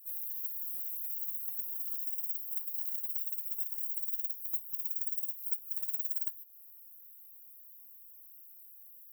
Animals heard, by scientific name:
Barbitistes fischeri